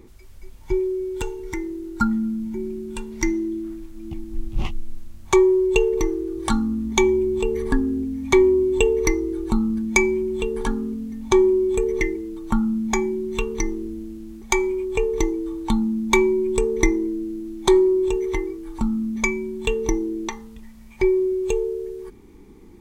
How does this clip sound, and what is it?
Kalimba african
record of african kalimba by Audiotechnica condeser microphone.
instrument, kalimba, percussion